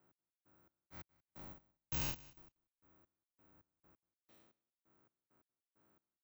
Door click
Quiet closing of a door long range.
click, close, door, soft